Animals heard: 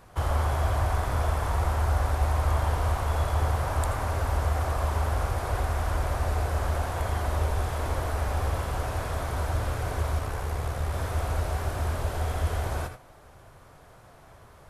Blue Jay